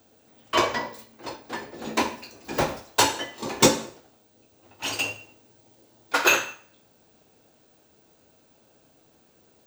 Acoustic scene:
kitchen